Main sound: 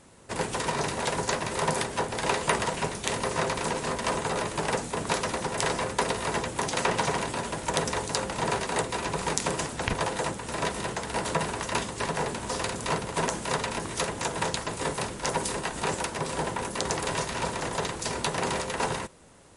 rain